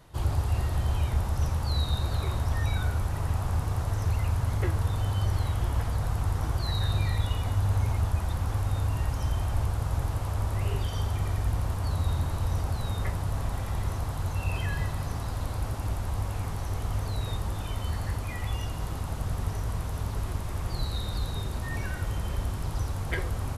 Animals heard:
Red-winged Blackbird, Wood Thrush